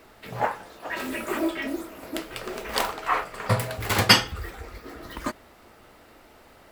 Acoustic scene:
restroom